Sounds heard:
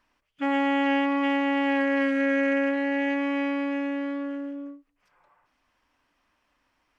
wind instrument and woodwind instrument, musical instrument, music